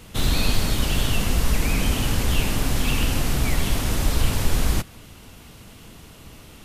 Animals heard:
Black-throated Blue Warbler, Red-eyed Vireo, Scarlet Tanager